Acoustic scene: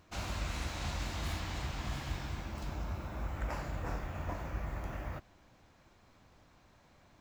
residential area